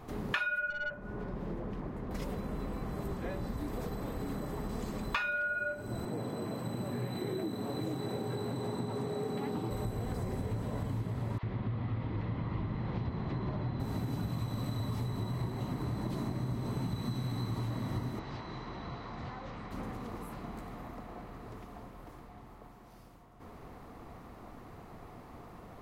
tram bell
A bell on a tram in Edinburgh